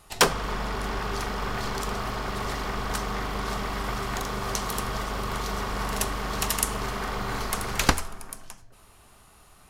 Proyector16mm-1
Uzi's 16mm film projector playing , turn in , turn off
16, environmental-sounds-research, movie